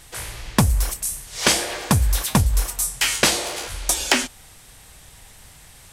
Cool Drum Loop